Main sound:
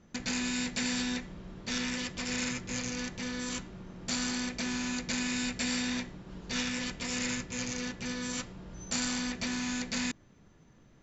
slide rail